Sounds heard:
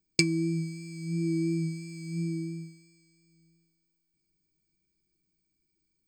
keyboard (musical), musical instrument, music